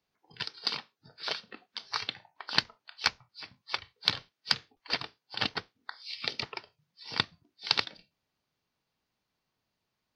Some paper sounds.